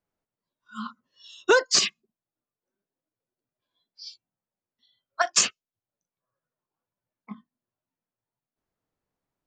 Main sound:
sneeze